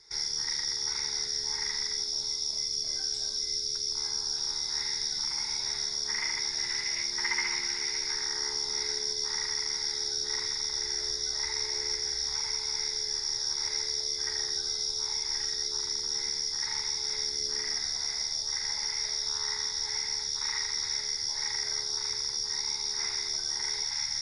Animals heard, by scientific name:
Boana albopunctata, Boana lundii